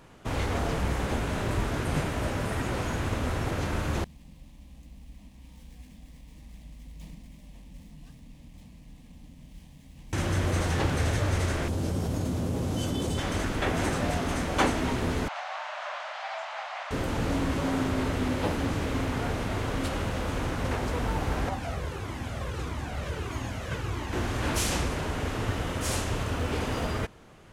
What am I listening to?
traffic light mopeds echo people before bridge Marseille, France MS
Marseille, light, traffic, mopeds